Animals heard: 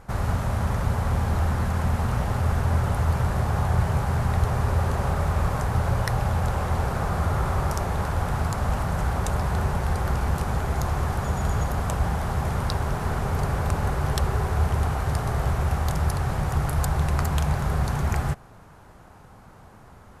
Black-capped Chickadee